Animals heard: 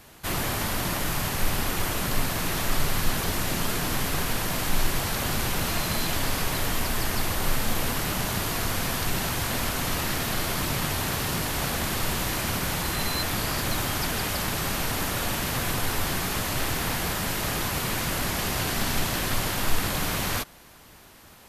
White-crowned Sparrow